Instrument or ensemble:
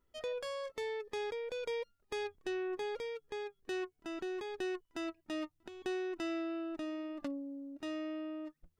acoustic guitar